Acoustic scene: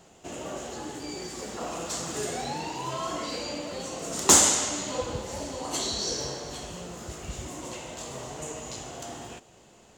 subway station